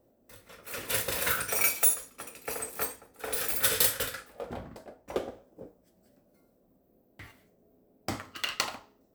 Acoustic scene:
kitchen